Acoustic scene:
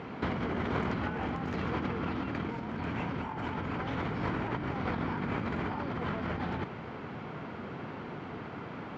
park